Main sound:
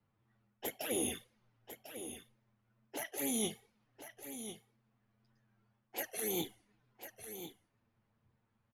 throat clearing